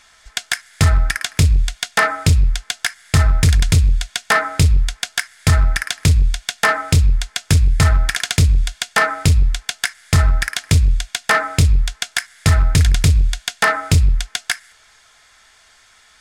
Jump da joint drumloop
A hiphop loop with a lot of swing in it.
drums, groove, hiphop, oriental, rnb